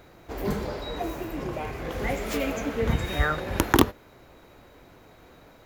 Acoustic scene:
subway station